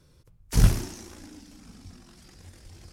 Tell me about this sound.
Balloon - Deflate 06
Fun with balloons :)
Recorded with a Beyerdynamic MC740 and a Zoom H6.
Air, Balloon, Gas, Pressure